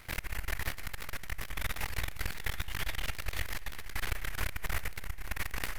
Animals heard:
Black-throated Blue Warbler, Ovenbird, Veery